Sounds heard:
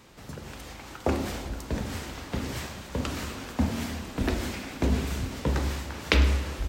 footsteps